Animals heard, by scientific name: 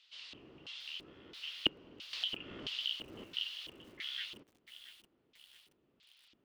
Leptodactylus latrans, Scinax perereca, Sphaenorhynchus surdus